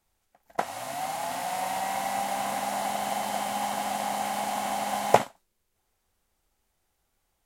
electric screwdriver ST
electric screwdriver various speeds
screwdriver, robotic, mechanical, machine, drill, machinery, tools, robot